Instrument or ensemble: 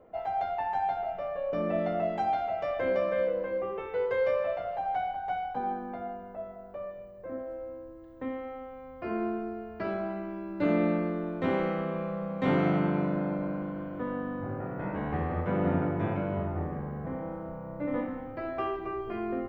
solo piano